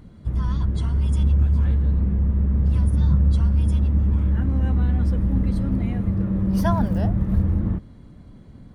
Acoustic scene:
car